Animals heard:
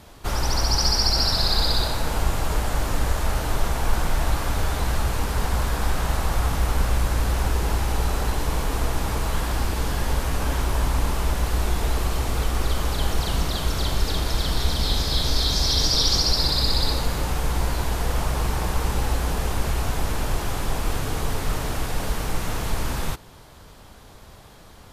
Ovenbird, Pine Warbler